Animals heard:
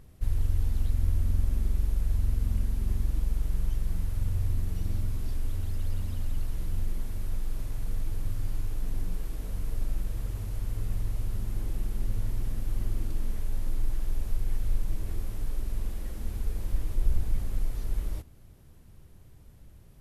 Eurasian Skylark, Hawaii Amakihi